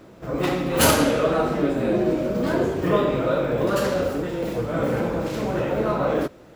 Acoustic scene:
crowded indoor